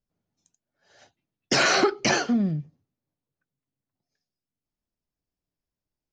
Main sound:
cough